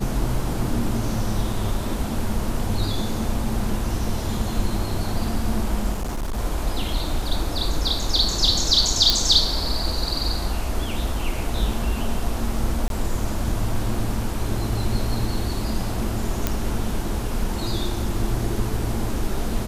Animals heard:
Black-capped Chickadee, Blue-headed Vireo, Ovenbird, Pine Warbler, Prairie Warbler, Scarlet Tanager